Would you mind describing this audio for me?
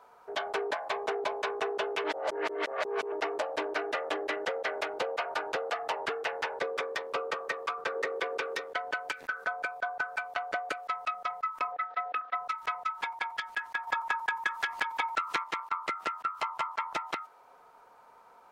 A sound sequence captured from different points of my physical model and different axes. Some post-processing (dynamic compression) may present.
finite-element-method, synthesis, weird